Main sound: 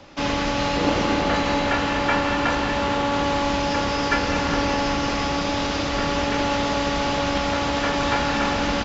fan